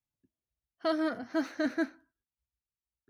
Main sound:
laughter